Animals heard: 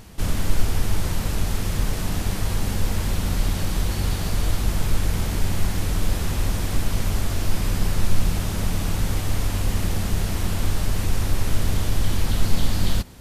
Black-throated Green Warbler, Ovenbird